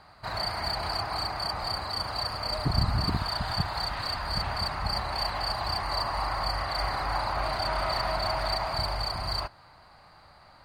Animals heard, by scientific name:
Gryllus campestris